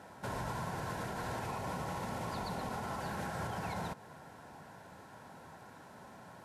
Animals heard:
American Goldfinch, Northern Cardinal